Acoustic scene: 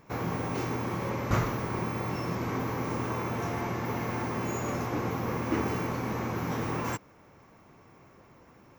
cafe